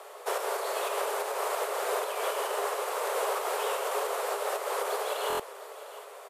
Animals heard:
Hermit Thrush, Red-eyed Vireo